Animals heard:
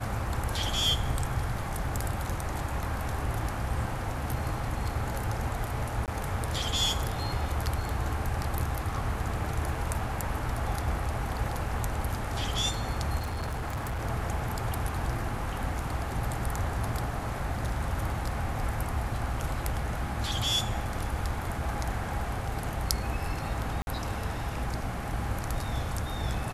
Blue Jay, Common Grackle, Red-winged Blackbird